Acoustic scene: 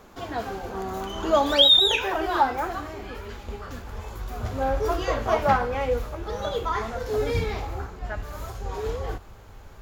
crowded indoor